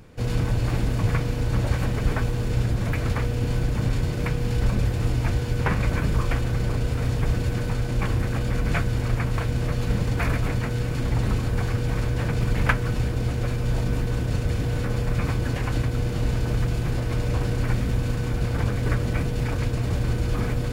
A long recording of my dryer running with a few clothes on. I noticed there were a lot of dryer recordings, but none were very lengthy, so for those of you who need a larger file, here you go!
Recorded on a AT3525 mic
recording, noise, field-recording, clothes, ambiance, laundry, dryer, long, washer, washing-machine